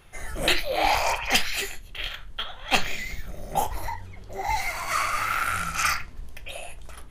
Living room - Atmosphere - Mouth noises & laughing
Recorded in my living room using my Zoom Handy Recorder H4 and it's build in microphone on 29th of May 2007 around 18:00. It starts with the atmosphere in my living room and later I made some smacking noises with my mouth. Listening to those noises made me laugh and listening to my laughing made me laugh even more... normalized and finalized using some plugins within wavelab.